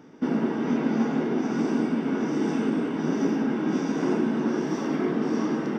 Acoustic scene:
subway